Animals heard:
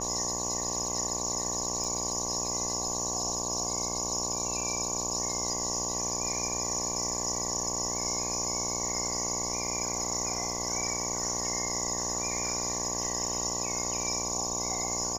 Black-faced Antthrush, Buff-breasted Wren, Goeldi's Antbird, Gray-fronted Dove, Hauxwell's Thrush, Plumbeous Pigeon, Thrush-like Wren